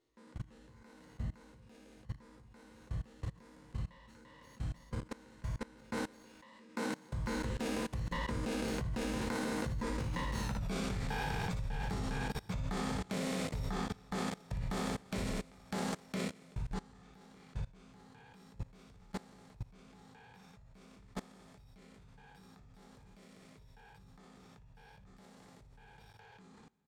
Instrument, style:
drum kit, latin